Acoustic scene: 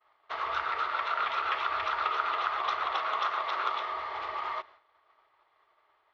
restroom